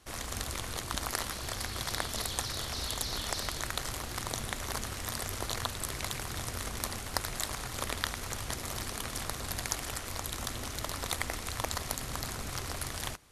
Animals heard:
Ovenbird